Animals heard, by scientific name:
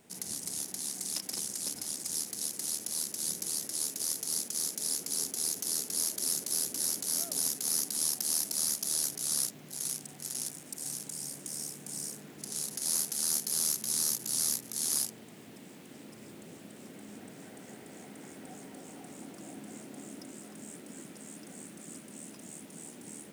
Chorthippus mollis